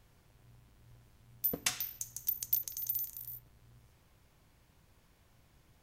I wanted to record the sounds of shells hitting the ground for rifle or pistol audio. I took a .32 caliber shell and matching slug that I tweezed out of the wall in my old apartment after my stepdad had a bit too much wild turkey one night and decided to shoot up the living room. After removing the mushroomed slug I set about dropping it on the ceramic tile floor in front of the B-1 and UB802. There is no tempo that I know of before anyone complains about that as well.